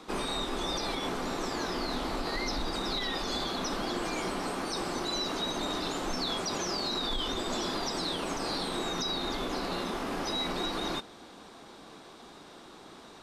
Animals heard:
Rufous-collared Sparrow